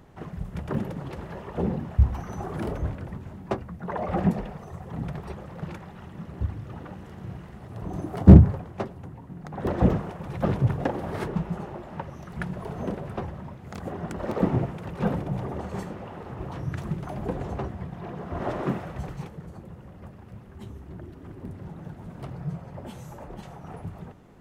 This is the sound from my bunk sailing across the atlantic on a sailing ship.